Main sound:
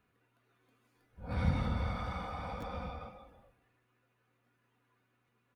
sigh